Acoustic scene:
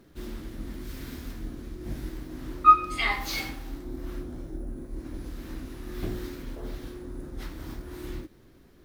elevator